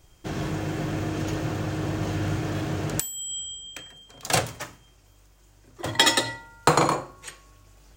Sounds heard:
cutlery dishes, microwave